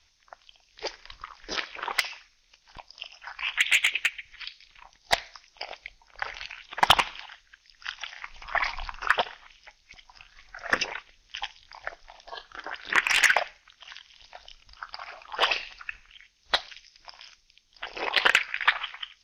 Content warning
monster, zombie, undead, evil, eating, horror